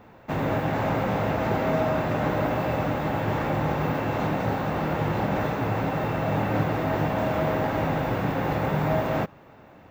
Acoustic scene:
elevator